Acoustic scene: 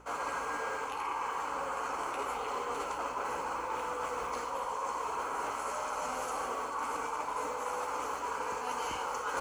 subway station